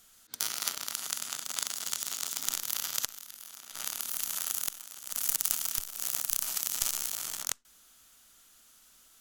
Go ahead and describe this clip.
The sounds of welding
factory, field-recording, welding, machinery, industry